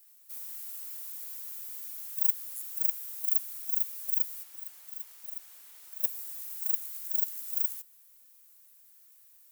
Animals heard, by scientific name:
Platycleis albopunctata